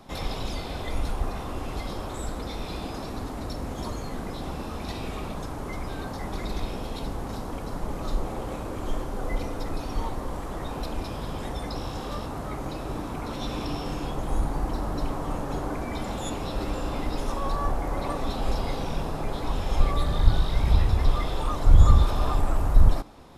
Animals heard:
Canada Goose, Common Grackle, Red-winged Blackbird